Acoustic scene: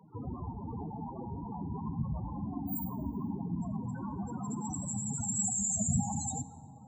street